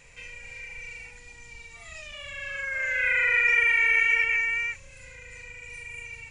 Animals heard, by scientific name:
Physalaemus albonotatus